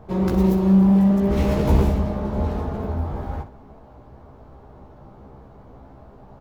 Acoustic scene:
bus